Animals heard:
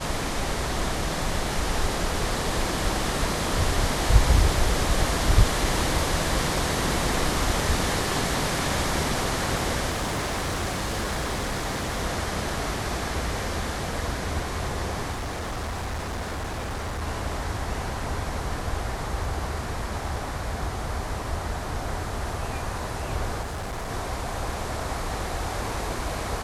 unidentified bird